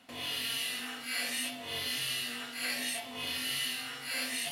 Grained Pans 001A(Loop)
You can rarely go wrong with granular processing.I have taken some percussion sounds from hitting pots and pans and put them through a granulator VST plug in (KTG Granulator).This sound was a cut from a larger file that I edited to make it loopable.
harsh, high-pitched, clank, metallic-drone, pot, pan, metal, processed, loopable, pots, loop, looped, drone, granular, granulated, pans, kitchen, metallic, percussion